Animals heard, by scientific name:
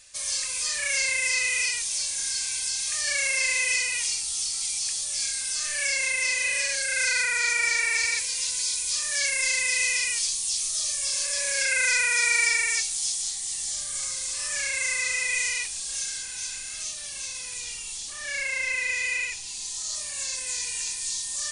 Physalaemus albonotatus, Pithecopus azureus